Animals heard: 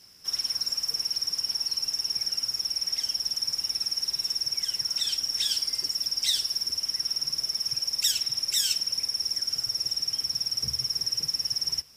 White-rumped Shrike